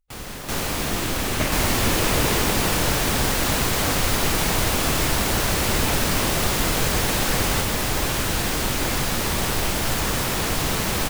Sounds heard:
waves and surf, water, ocean